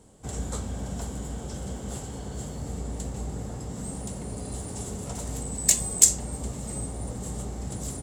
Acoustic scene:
subway